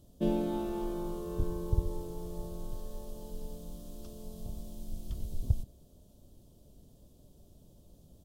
Me and a friend were allowed access into our towns local church to record their wonderful out of tune piano.
ambience, ambient, atmosphere, cathedral, church, field-recording, prague